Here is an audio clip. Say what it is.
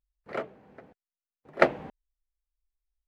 RFX Lock and Unlock Doors
The sound of a car locking and unlocking doors.
Mic Production
close, lock